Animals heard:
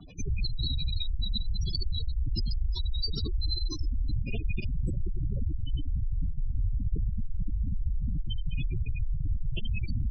Black-and-white Warbler, Black-throated Blue Warbler, Eastern Wood pewee, Red-eyed Vireo, Tufted Titmouse, Winter Wren